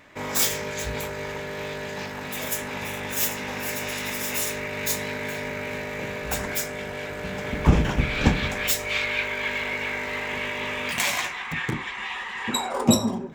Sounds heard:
coffee machine, window open close